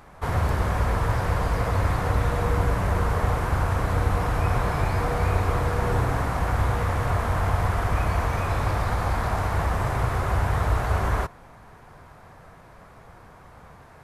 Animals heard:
Tufted Titmouse